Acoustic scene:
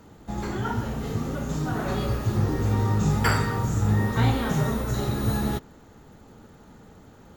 cafe